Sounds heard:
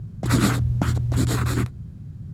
writing, domestic sounds and home sounds